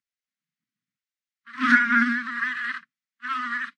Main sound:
insect buzz